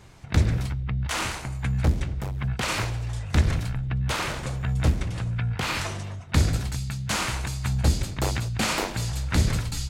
cyberpunk dump
Heavy percussive music part of a series of concept track series called "bad sector"
bass, cyberpunk, eguitar, electronic, futuristic, game, garbage, heavy, lofi, music, percussion, rhythm, sci-fi, synth